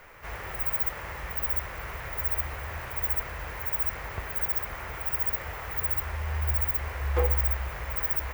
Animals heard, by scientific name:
Platycleis albopunctata